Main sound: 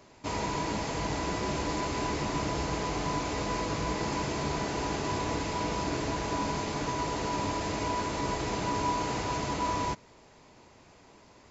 fan